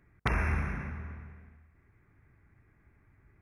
industrial big tom12
industrial big tom